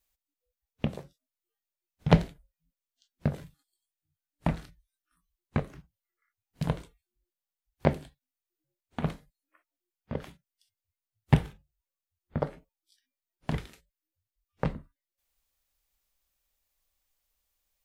Footsteps Wood
The sounds of footsteps on wood.
This sound was made as part of a college project, but can be used by anyone.
wood, footstep, walking